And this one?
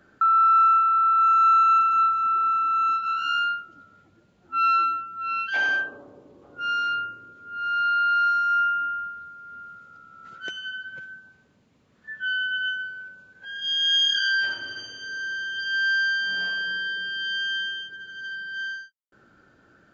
Israel Hek bip
Iron gate opening slowely somewhere in a nature reserve in Israel
Gate, iron, israel, Metal